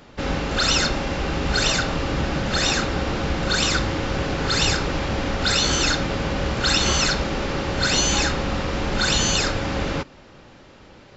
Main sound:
slide rail